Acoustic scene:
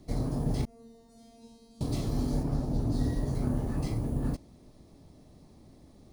elevator